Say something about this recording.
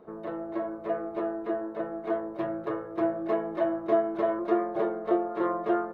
Dramyin Drive
The Dramyin is a classical Tibetan Instrument. This is small Dramyin Sequence written by me.
Classical, Acoustic, Dramyin